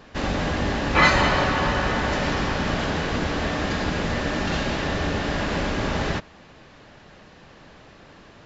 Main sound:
fan